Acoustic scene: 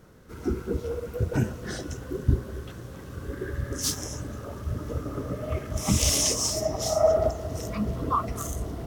subway